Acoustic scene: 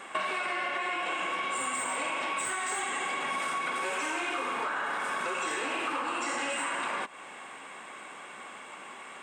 subway station